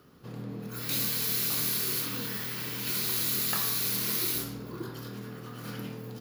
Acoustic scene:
restroom